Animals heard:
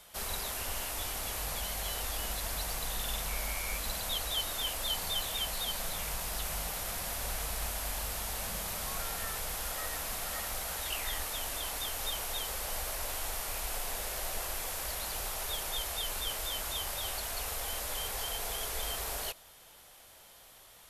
Chinese Hwamei, Erckel's Francolin, Eurasian Skylark